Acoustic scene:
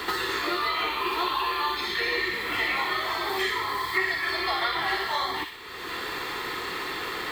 crowded indoor